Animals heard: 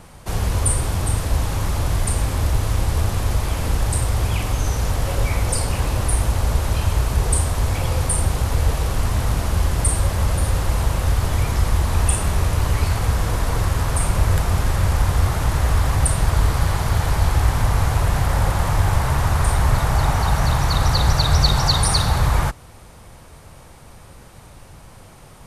Gray Catbird, Ovenbird, unidentified bird